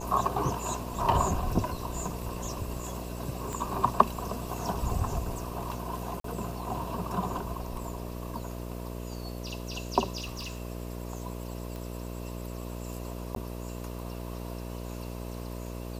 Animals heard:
Cinnamon Bracken-Warbler, White-eyed Slaty-Flycatcher